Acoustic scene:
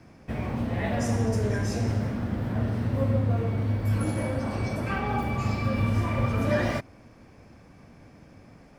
subway station